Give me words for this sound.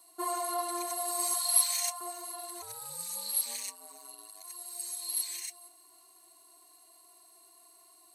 A very dark and brooding multi-sampled synth pad. Evolving and spacey. Each file is named with the root note you should use in a sampler.
ambient, dark, granular, multi-sample, multisample, synth